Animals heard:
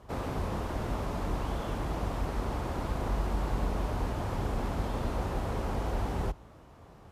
Hermit Thrush